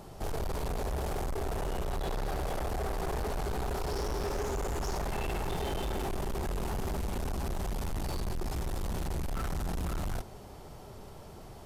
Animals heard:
American Crow, Hermit Thrush, Northern Parula